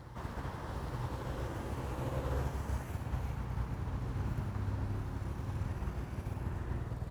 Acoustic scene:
street